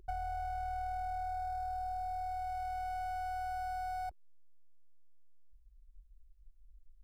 beeeeeeeeeep. Time of Death: 9:37 PM (date the sound was uploaded)
A simple sawtooth and sine mix produced on a midi interface in REAPER with ReaSynth.